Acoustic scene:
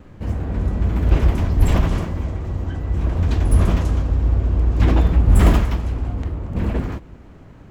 bus